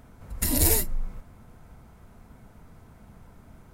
Backpack Open / Backpack Zipper
A sound of a backpack being opened. This sound was created by scratching my finger over my pop filter.
Zipper-Sound, Zipper, Backpack